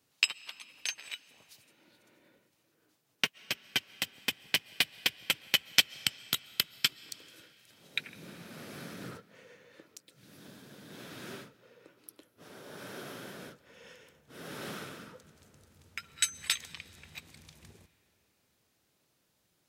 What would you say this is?
Feuer machen
making fire with firestone and steel
fire, firestone, mixed